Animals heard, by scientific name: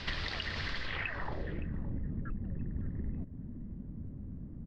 Boana bischoffi, Elachistocleis bicolor, Physalaemus cuvieri, Sphaenorhynchus surdus